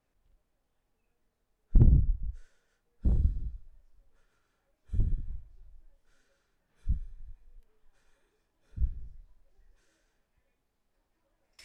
vocals heavy breathing
Heavy breathing from a male
VFX, OWI